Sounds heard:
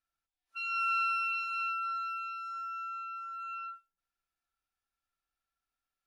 wind instrument and woodwind instrument, musical instrument, music